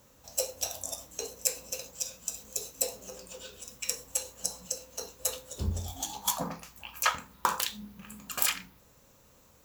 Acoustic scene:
restroom